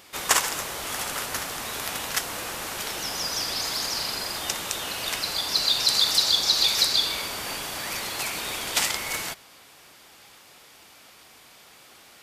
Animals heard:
Chestnut-sided Warbler, Dark-eyed Junco, Ovenbird, Rose-breasted Grosbeak, White-throated Sparrow